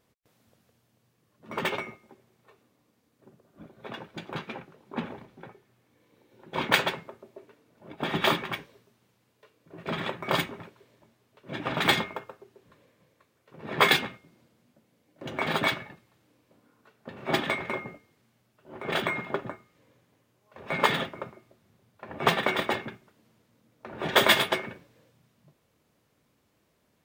Table, plates, and cup and carafe shaking. Could be used for being knocked into or someone grabbing the table.